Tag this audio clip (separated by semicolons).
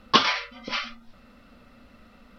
single-hit; play